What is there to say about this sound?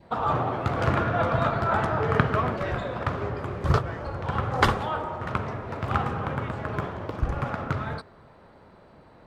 BASKETBALL WARMUPS 2A
Team warms up in gym with small crowd. Sennheiser shotgun, Tascam 60d.